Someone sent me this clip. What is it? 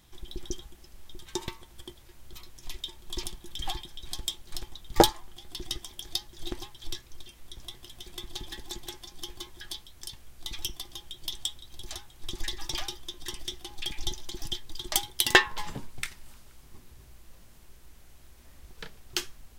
Me violently shaking a 7-up can with only a few drops in it near the mic until the tab breaks off and the can flies off hitting the floor just to my right. The file ends when I pick it up. Recorded with cheap 12-year-old Radio Shack mic.